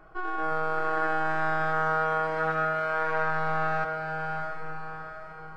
Canada Goose Expanded 1
A time expanded goose, sounds a little like a stringed instrument or some type of horn - weird!
canada-goose, time-expansion, bird